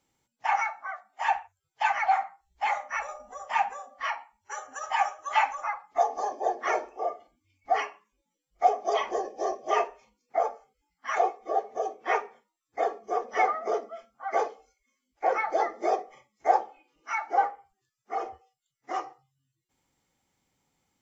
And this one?
Multiple dogs barking, recorded with zoomH6